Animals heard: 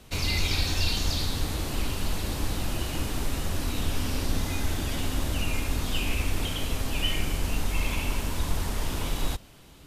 American Robin, Black-throated Blue Warbler, Ovenbird, Rose-breasted Grosbeak, Wood Thrush, Yellow-bellied Sapsucker